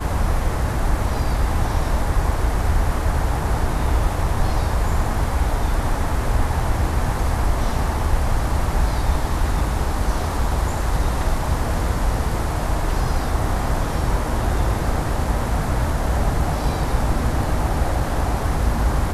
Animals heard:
Gray Catbird